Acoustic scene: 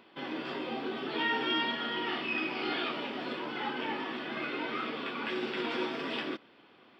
park